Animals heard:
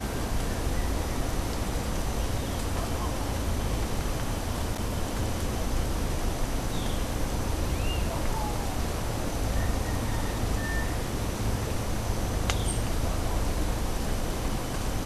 Great Kiskadee